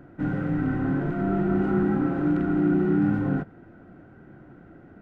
One in a small series of sounds that began as me making vocal sounds into a mic and making lots of layers and pitching and slowing and speeding the layers. In some of the sounds there are some glitchy rhythmic elements as well. Recorded with an AT2020 mic into an Apogee Duet and manipulated with Gleetchlab.
creepy, dark, echo, eerie, glitch, singing, spooky, vocal, voice